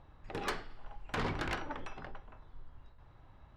Door, Church, Close, E
Raw audio of closing a wooden church door with a large metal beam lock.
An example of how you might credit is by putting this in the description/credits:
The sound was recorded using a "H1 Zoom recorder" on 8th March 2016.